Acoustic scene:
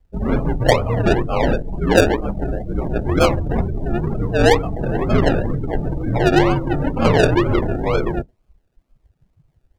crowded indoor